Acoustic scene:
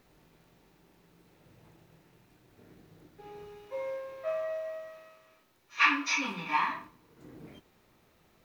elevator